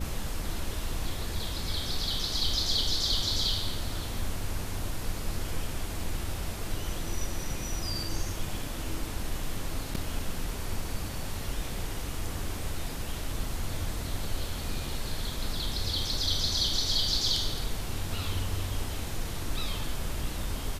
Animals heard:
Black-throated Green Warbler, Ovenbird, Yellow-bellied Sapsucker